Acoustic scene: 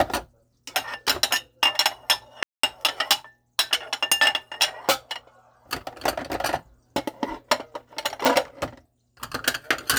kitchen